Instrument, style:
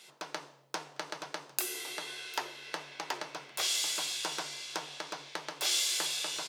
drum kit, jazz